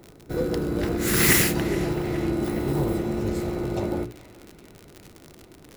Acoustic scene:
crowded indoor